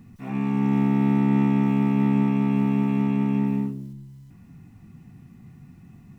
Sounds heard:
bowed string instrument, musical instrument, music